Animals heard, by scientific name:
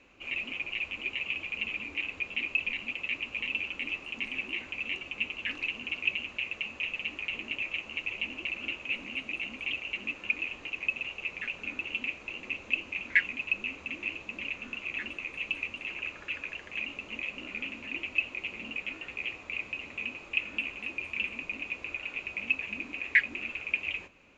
Boana bischoffi, Leptodactylus latrans, Sphaenorhynchus surdus